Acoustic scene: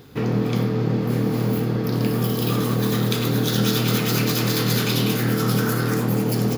restroom